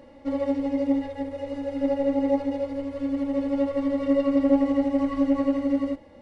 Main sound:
violin